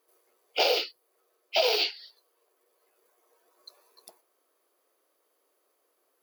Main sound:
sniff